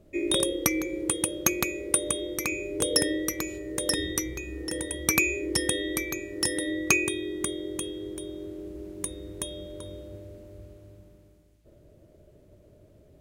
baby bell rattle 04
A baby bell/rattle. Recorded using a Zoom H4 on 12 June 2012 in Cluj-Napoca, Romania. High-pass filtered.